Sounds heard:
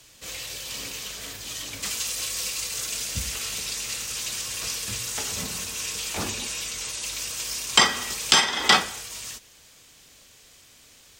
cutlery dishes, running water, wardrobe drawer open close